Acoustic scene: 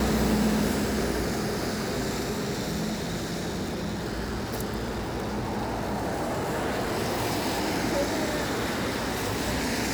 street